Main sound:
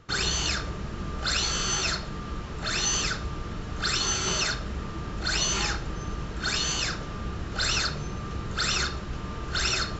slide rail